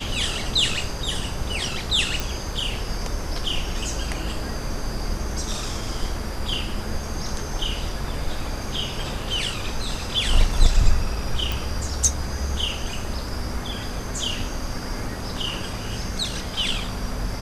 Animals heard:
Boat-billed Flycatcher